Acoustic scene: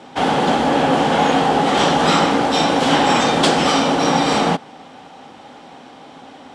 restaurant